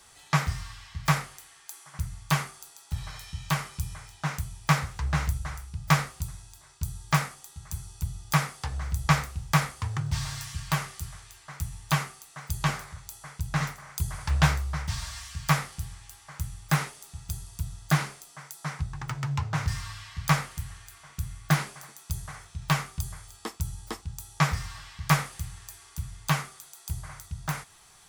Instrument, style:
drum kit, funk